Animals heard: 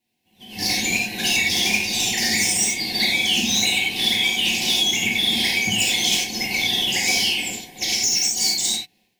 White-browed Robin-Chat, White-browed Sparrow-Weaver